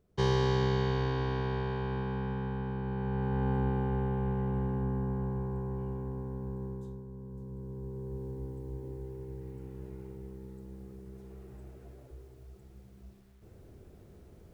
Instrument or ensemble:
harpsichord